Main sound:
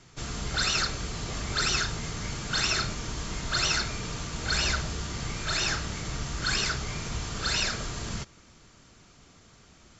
slide rail